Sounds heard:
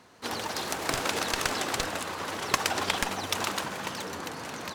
bird, wild animals, animal